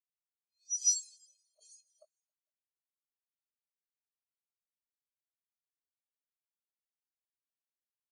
Reverse Cymbals
Digital Zero